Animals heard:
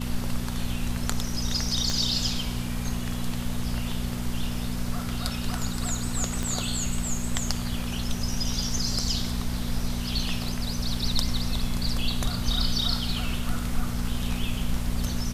American Crow, Black-and-white Warbler, Chestnut-sided Warbler, Mourning Warbler, Red-eyed Vireo, Yellow-rumped Warbler